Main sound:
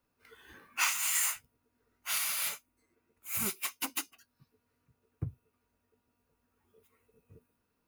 sniff